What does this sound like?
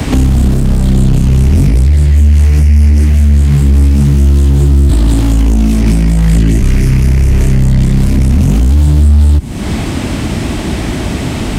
That reese is very distorted on low harmonics. I put some phaser too, because with phaser, sounds less raw.